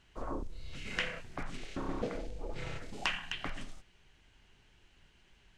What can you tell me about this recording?
Ugly delayed loop.
loop, rhythm